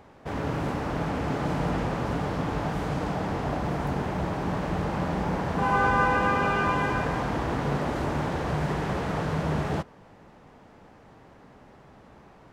140812 Vienna SummerMorningWA F
Wide range 4ch surround recording of the summer morning cityscape in Vienna/Austria in the 13th district by Schönbrunn Castle. The recorder is positioned approx. 25m above street level, providing a richly textured european urban backdrop.
Recording conducted with a Zoom H2.
These are the FRONT channels, mics set to 90° dispersion.
field-recording, cars, traffic, Europe, Wien, Vienna, morning, urban, surround, street, city, Austria